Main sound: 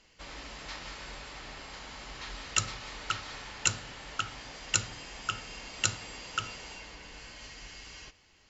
valve